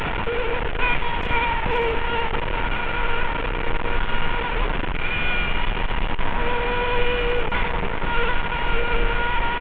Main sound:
mosquito